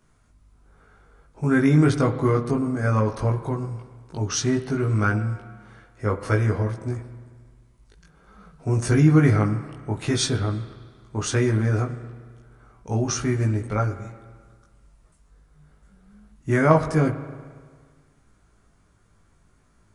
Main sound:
speech